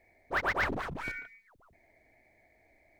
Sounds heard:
scratching (performance technique), musical instrument, music